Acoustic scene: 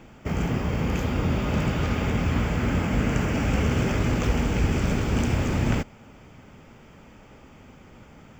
street